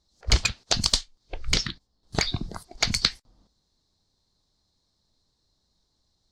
bones popping. actually broke my wrist for this sound effect!
Enjoy!